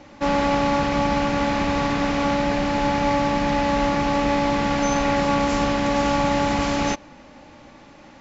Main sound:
fan